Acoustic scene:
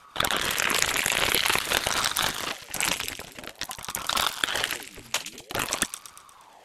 kitchen